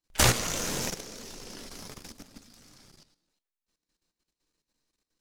Balloon-Deflate-03
Balloon deflating. Recorded with Zoom H4